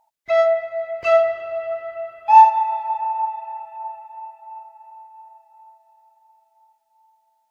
small piccolo flute sample made with electronic music-software
flute, hall, piccolo